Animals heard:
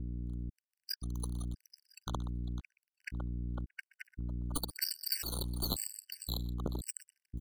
Rufous-collared Sparrow